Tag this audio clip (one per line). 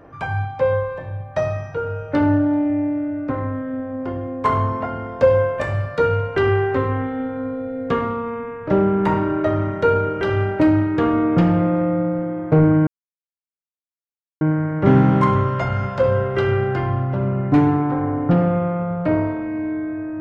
acoustic
loop
piano
sample